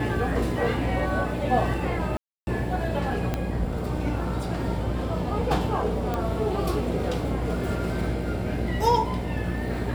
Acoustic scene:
crowded indoor